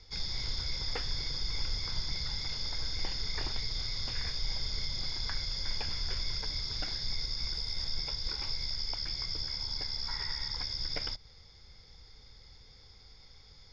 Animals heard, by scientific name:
Boana albopunctata